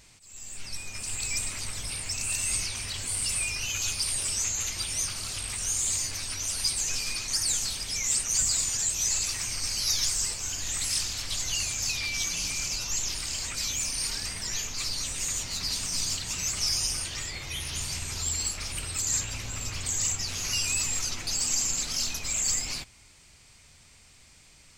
Birds in Tree
A whole flock of birds going nuts in the tree next to my house.
bird, birds, birdsong, field-recording, nature